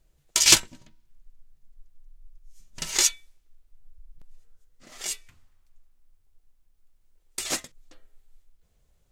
metal sign on metal stand
putting a metal streetsign into its stand
stand, sign, metal